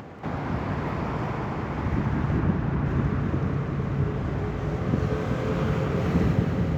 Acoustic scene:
street